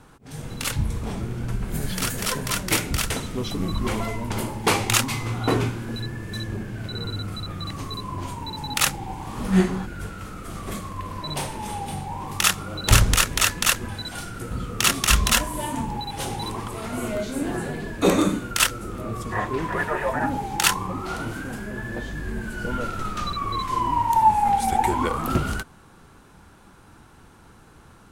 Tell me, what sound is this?
Camera clicks in Israeli Court
Photographers taking photos inside a court in Israel. Sirens from distance. Some Hebrew words
camera-clicks, siren, Israel, Hebrew, journalist, court